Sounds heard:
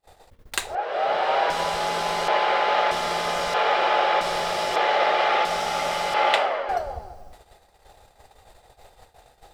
domestic sounds and home sounds